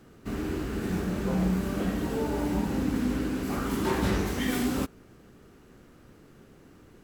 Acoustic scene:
restaurant